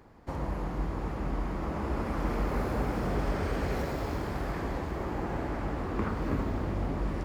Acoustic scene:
street